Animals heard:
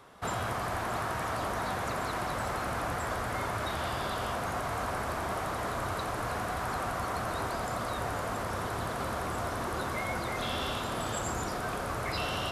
Black-capped Chickadee, Red-winged Blackbird, unidentified bird